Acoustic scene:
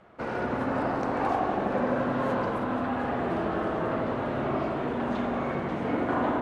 crowded indoor